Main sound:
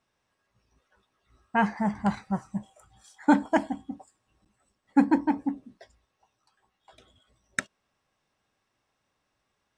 laughter